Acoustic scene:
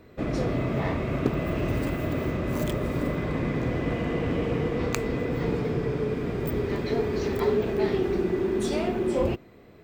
subway